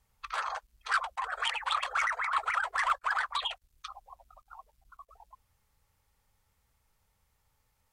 Sounds like a record scratch. Taken from about five minutes of noise, made by holding multiple buttons on a stereo's tape player.J'aime des cassettes de bande ! Refroidissez ainsi les bruits qui les font !
cassette, distorted, turntables